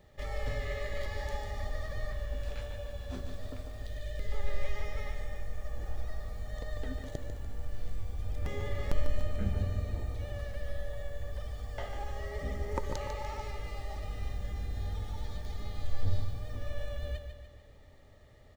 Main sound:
mosquito